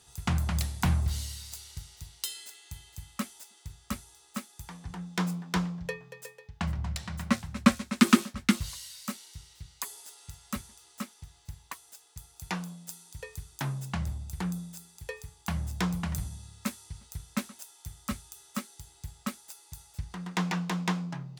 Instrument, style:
drum kit, latin